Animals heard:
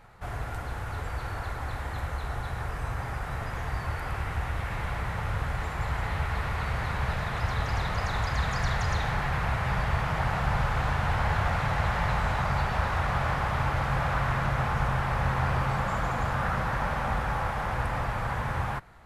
Black-capped Chickadee, Northern Cardinal, Ovenbird